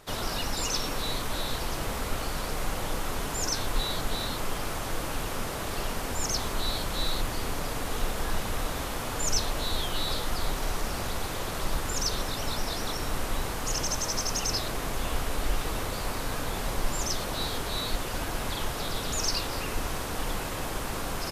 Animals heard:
MacGillivray's Warbler, Mountain Chickadee, Mountain Quail